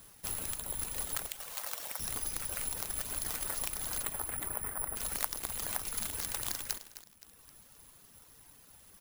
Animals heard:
Black-throated Green Warbler